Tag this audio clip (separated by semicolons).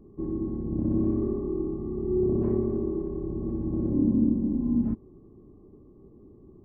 modular; spring-reverb; 60s; radiophonic; SFX; alien; otherworldly; sci-fi; horror; retro; synthesizer; science-fiction; electronic; analogue; atomosphere; amplitude-modulation; noise; synthetic; space; 70s